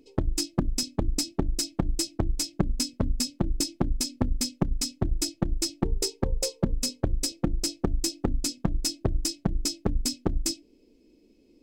Minimal drumloop maybe like Hardtek Style !!